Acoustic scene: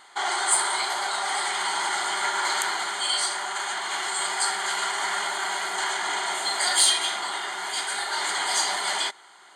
subway